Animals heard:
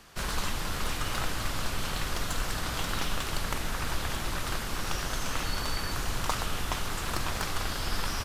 Black-throated Green Warbler